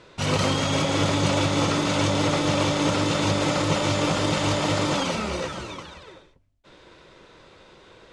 An electric bread slicer.
Recorded with the Fostex FR-2LE and the Rode NTG-3.